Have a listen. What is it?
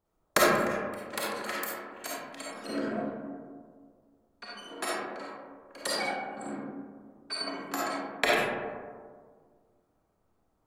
Barn Door Lock and Latch Fiddling
Opening and closing a hinging latch and removing associated padlock on a barn door
latch, lock